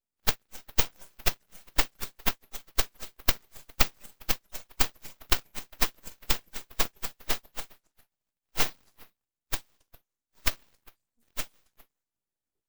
Salsa Eggs - Blue Egg (raw)
These are unedited multihit rhythm eggs, and unfortunately the recording is a tad noisy.
egg, latin, multi-hit, percussion, plastic, rhythm, samples, unedited